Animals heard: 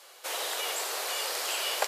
Red-breasted Nuthatch, Red-eyed Vireo